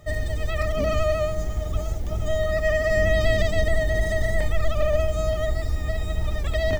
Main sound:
mosquito